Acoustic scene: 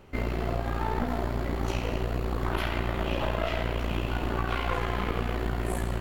subway station